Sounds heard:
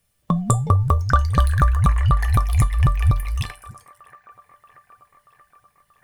liquid